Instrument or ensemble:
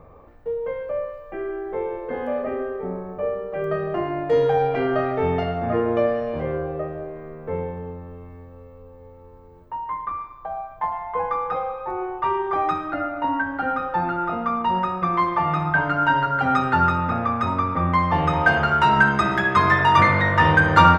solo piano